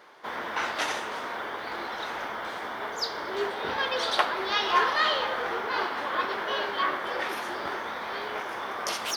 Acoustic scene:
residential area